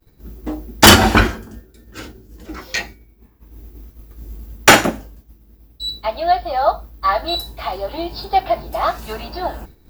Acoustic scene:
kitchen